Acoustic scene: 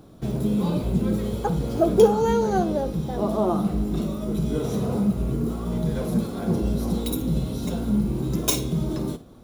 restaurant